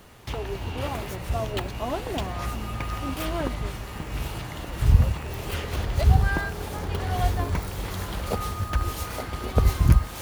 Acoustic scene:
residential area